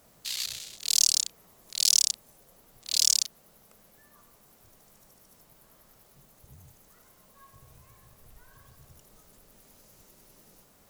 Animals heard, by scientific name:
Arcyptera fusca